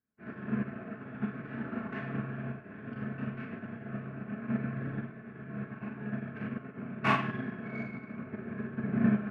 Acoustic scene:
elevator